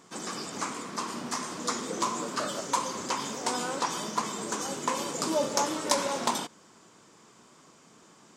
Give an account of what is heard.
20110220 passing.cart
a horse cart passes and people talk in background. Recorded at the Plaza de Jeronimo Paez (Cordoba, S Spain) with PCM M10 recorder internal mics